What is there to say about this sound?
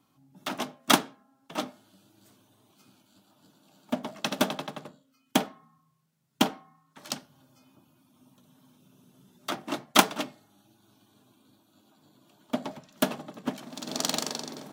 Broken printer, stalled machine
Broken printer trying to print
broken, error, fax, jammed, machine, printer, stalled